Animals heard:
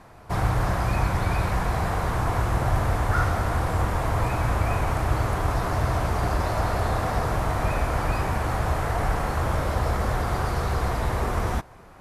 Tufted Titmouse